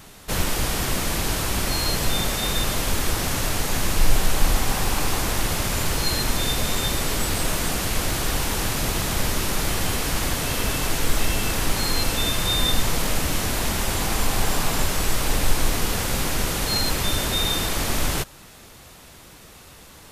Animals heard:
Golden-crowned Kinglet, Mountain Chickadee, Red-breasted Nuthatch